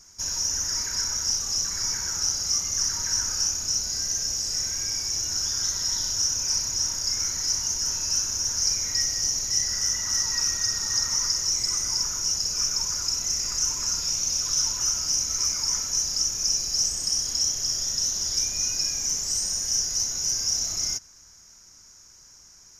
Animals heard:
Black-faced Antthrush, Dusky-capped Flycatcher, Dusky-capped Greenlet, Fasciated Antshrike, Hauxwell's Thrush, Thrush-like Wren, Undulated Tinamou, unidentified bird